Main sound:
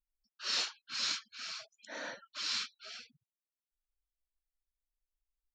sniff